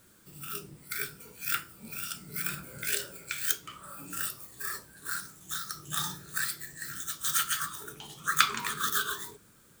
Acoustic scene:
restroom